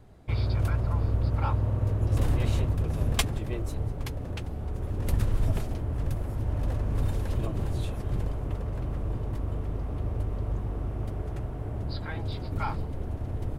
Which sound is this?
01.08.11: the second day of my research on truck drivers culture.Somewhere in Denmark. Recording made inside of the truck cab. The sound of engine, voice of two navigators. Recording is not clean up - there are some disruption (I left all disruption because of some ethnographic assumption - recorder as an interpreter).